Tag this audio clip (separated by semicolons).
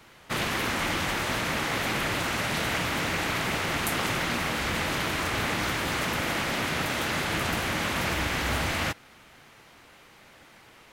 splatter; field-recording; thunder; water; stereo; wet; atmosphere; drops; weather; rain